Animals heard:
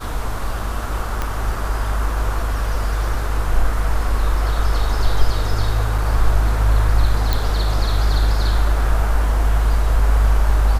Ovenbird, Red-eyed Vireo